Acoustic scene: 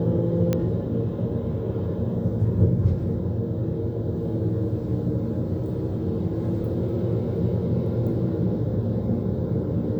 car